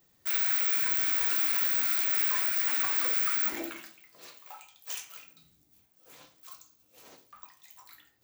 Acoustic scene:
restroom